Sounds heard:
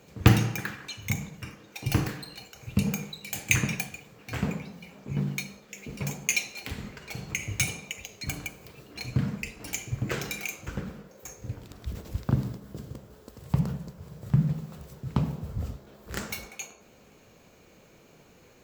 cutlery dishes, footsteps